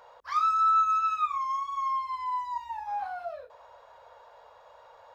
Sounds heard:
screaming, human voice